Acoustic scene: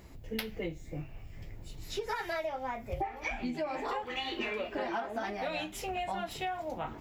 elevator